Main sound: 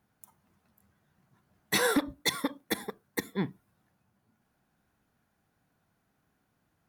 cough